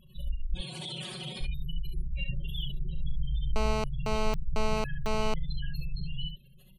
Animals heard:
Erckel's Francolin, Eurasian Skylark, Hawaii Amakihi